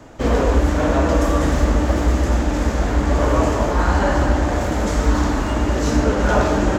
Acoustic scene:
subway station